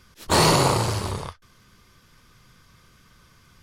A low pitched guttural voice sound to be used in horror games, and of course zombie shooters. Useful for a making the army of the undead really scary.
Speak, videogames, arcade, games, gaming, Undead, Talk, indiedev, Zombie, Monster, sfx, gamedeveloping, Lich, Growl, Vocal, Voice, Voices, Ghoul, indiegamedev, videogame, gamedev, Evil, game, horror